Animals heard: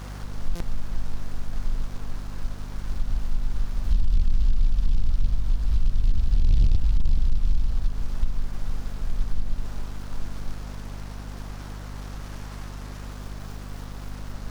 Blackburnian Warbler, Red-breasted Nuthatch